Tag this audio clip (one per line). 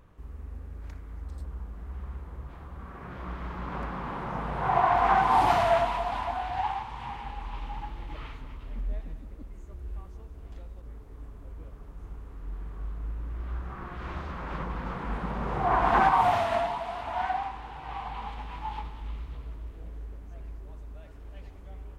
vw
emergency
golf
stop
gti
tyres